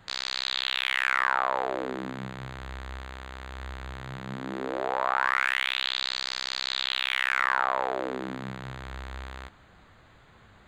agressive bass
saw, reese, detune